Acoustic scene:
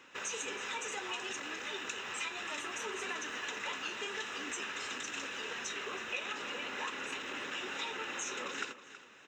bus